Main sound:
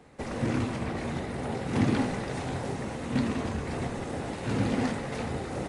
washing machine